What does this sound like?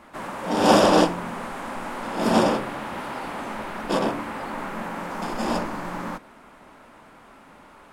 Jalousie hitting and crawling on a open window.
crawling, glass, jalousie, open, window